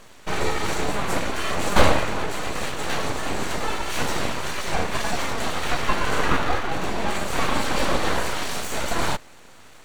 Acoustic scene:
cafe